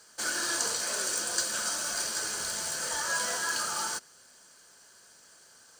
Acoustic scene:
restaurant